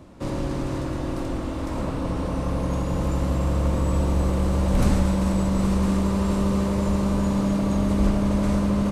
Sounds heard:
bus, vehicle, motor vehicle (road)